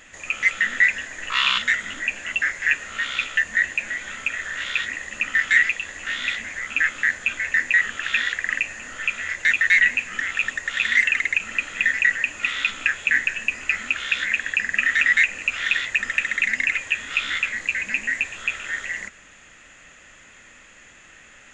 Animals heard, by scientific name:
Boana bischoffi, Leptodactylus latrans, Scinax perereca, Sphaenorhynchus surdus